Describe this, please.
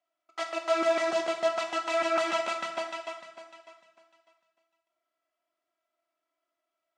THE REAL VIRUS 02 - SINETOPIA LFODELAYS 100 BPM - E5
This is what happens if you put two sine waves through some severe filtering with some overdrive and several synchronized LFO's at 100 BPM for 1 measure plus a second measure to allow the delays to fade away. All done on my Virus TI. Sequencing done within Cubase 5, audio editing within Wavelab 6.